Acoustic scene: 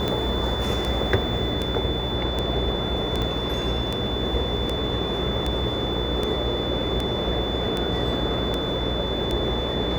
crowded indoor